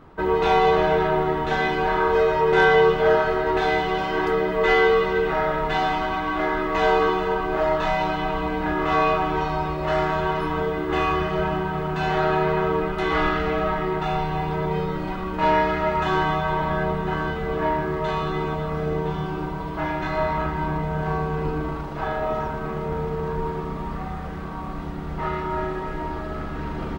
church bells
High quality mono recording of Swiss Catholic monastery bells at Einsiedeln. Recorded direct to Soundforge from microphones placed in the 2 towers, one radio mic and the other wired.
Recorded during the setup for Weltheater 2007
church, monastery